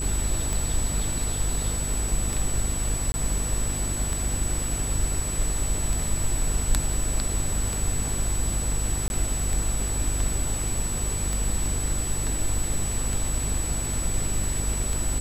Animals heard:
Ovenbird